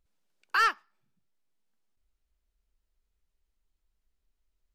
Pain scream girl
666moviescreams, scream, agony, pain, girl, woman